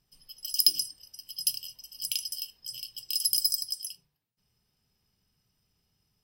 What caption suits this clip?
made with a small ell. may be useful as a feedback sound
beep, ding, feedback-sound